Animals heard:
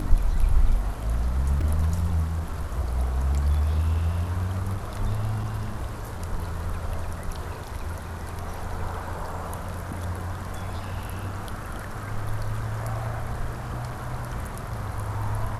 Northern Cardinal, Red-winged Blackbird